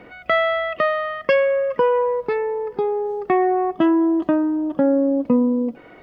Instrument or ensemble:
electric guitar